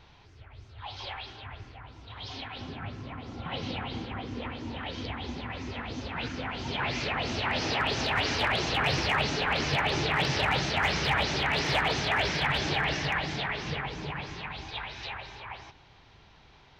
U3 near ruin with Wah Wah
The same local Train going over some Poins at a moderate speed. Edited using "Audacity", with echo effect and Wah Wah.